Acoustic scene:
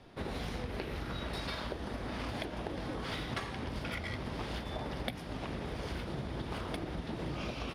subway station